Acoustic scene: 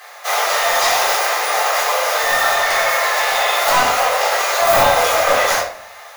crowded indoor